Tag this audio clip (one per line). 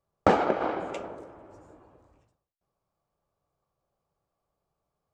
shot
clip
gun
foley
pistol
cock